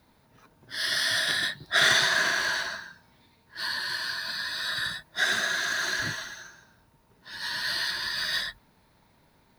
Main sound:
sigh